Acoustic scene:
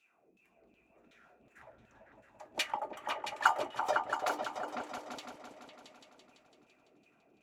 kitchen